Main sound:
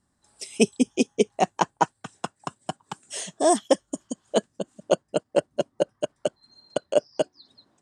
laughter